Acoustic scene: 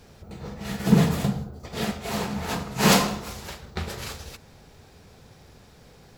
restroom